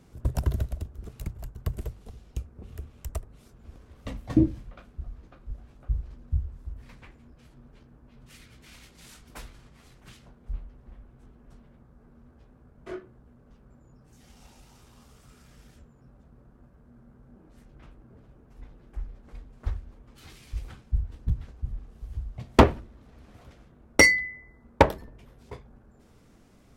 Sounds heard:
cutlery dishes, footsteps, keyboard typing, running water